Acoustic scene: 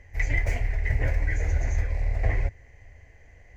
bus